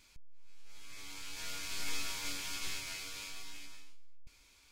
Electrical Transition
Electrical current magic or transition made with own recording, reverb and granular scatter processor.
Edited with Audacity.
Plaintext:
HTML: